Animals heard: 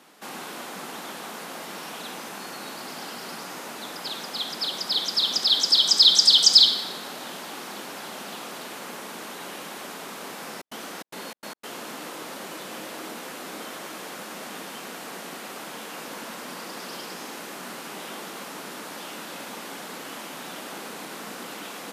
Black-throated Blue Warbler, Black-throated Green Warbler, Ovenbird, Red-eyed Vireo